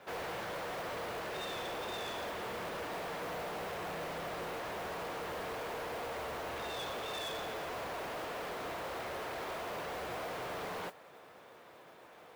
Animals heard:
Blue Jay